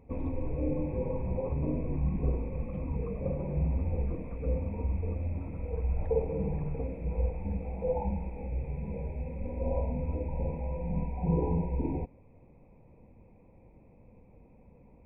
Under Water (Water SFX remixed)
I took a piece of the original recording and used a wet pipe reverb on Audacity to make it sound like as if you were underwater. I also took another piece from another part of the recording and slowed it down so that it sounds like a huge drain pipe in a sewer or something. Hope this is useful!
Water, pool, tub, Bubbles